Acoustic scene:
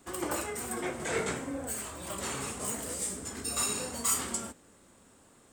restaurant